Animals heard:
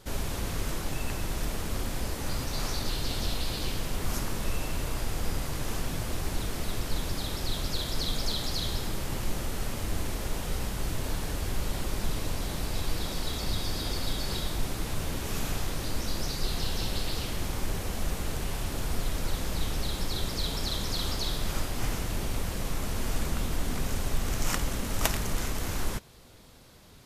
Black-throated Green Warbler, Northern Waterthrush, Ovenbird